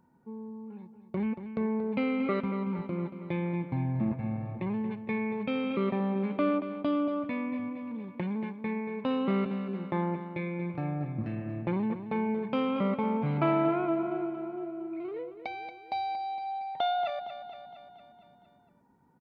a high e which is low
starting out on the high E then go to the low E, sort of a laid back type of lick, clean tones